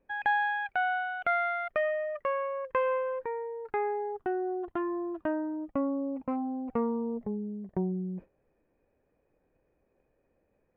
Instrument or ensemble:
electric guitar